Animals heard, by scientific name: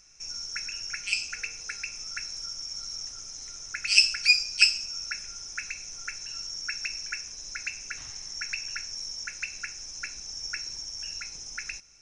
Dendropsophus minutus, Leptodactylus podicipinus